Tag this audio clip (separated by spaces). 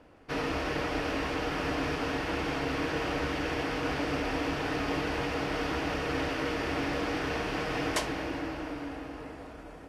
exhaust fan kitchen off switch